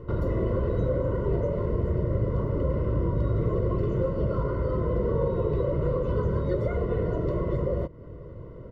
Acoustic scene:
subway station